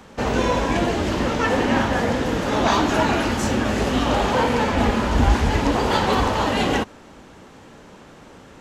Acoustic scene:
crowded indoor